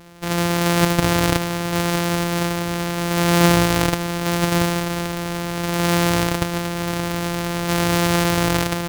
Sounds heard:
wind